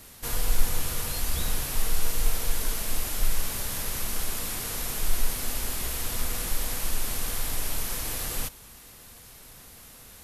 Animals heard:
Hawaii Amakihi